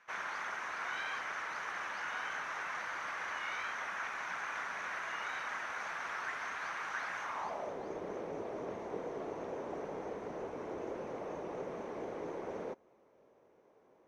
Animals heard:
Hamerkop